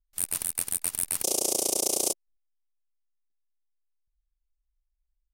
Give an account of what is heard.
insects noise 007
A short electronic noise loosely based on insects.
ambience, ambient, chirp, electronic, evening, field, insect, morning, noise, pond, synthetic, water